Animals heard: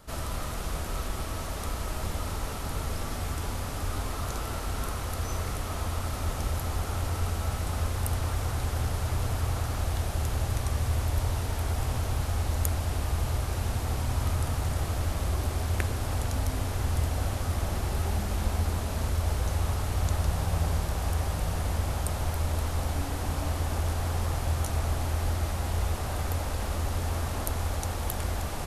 Canada Goose